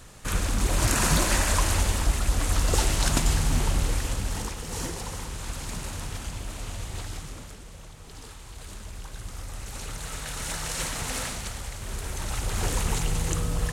Waves med sloshy bell harbour sound low tide Saint John 190924
Light waves, bell and kind of humming from a bouy maybe a mile out, harbour. Stereo spaced EM172s.
bell, waves, harbour